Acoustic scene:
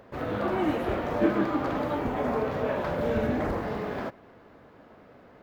crowded indoor